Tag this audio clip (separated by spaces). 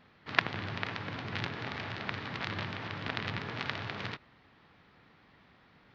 ambiance ambience ambient atmosphere background background-sound crackle general-noise loop noise static vhs vhs-hum vinyl white-noise